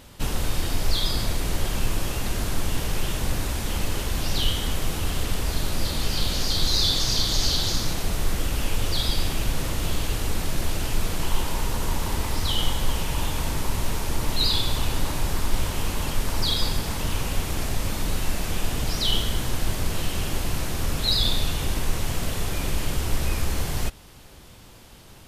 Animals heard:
Blue-headed Vireo, Ovenbird, Yellow-bellied Sapsucker